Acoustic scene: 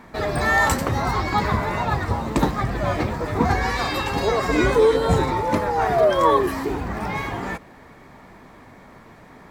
park